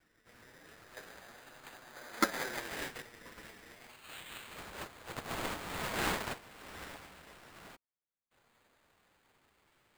Putting socks on/off on ceramic tiles. Recorded with a ZOOM H2 in a bathroom of a house, normalized with Audacity.